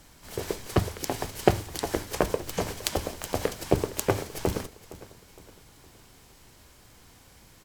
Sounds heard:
run